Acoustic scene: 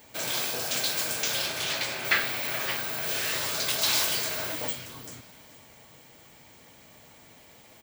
restroom